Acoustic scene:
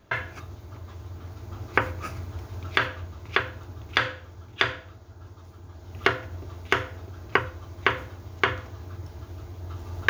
kitchen